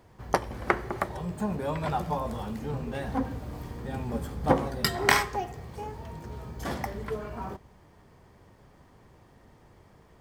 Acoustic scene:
restaurant